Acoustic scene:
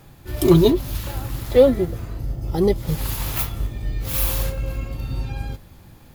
car